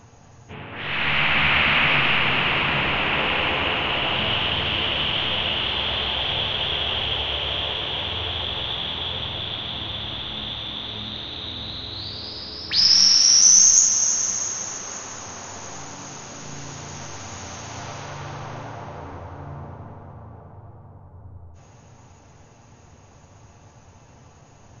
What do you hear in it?
Anxious Swell
Processed Synth made From a bunch of random oscillator waves in Operator.